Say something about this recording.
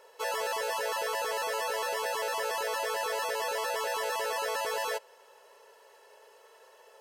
slot machine
j, tracker